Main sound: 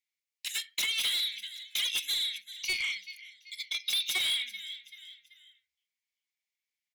throat clearing